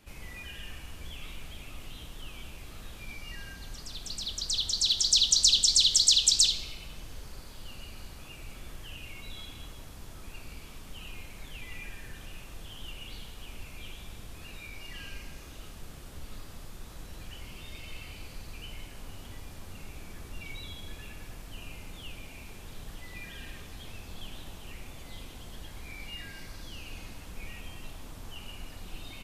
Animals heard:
American Robin, Black-throated Blue Warbler, Dark-eyed Junco, Eastern Wood pewee, Ovenbird, Pine Warbler, Scarlet Tanager, Wood Thrush